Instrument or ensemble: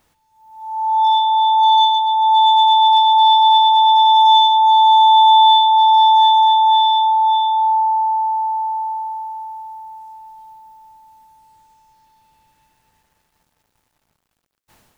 vibraphone